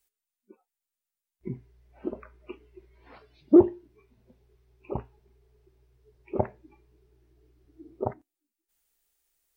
Sounds of drinking, or swallowing.
use this for any of your drinking or swallowing sound needs.
gulp, drink, swallow